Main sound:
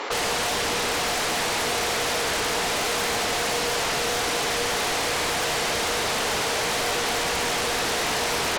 fan